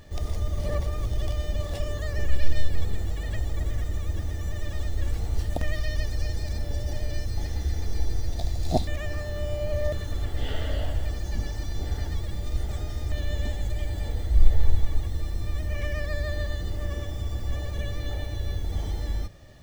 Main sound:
mosquito